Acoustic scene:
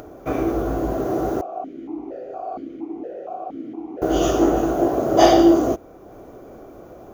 elevator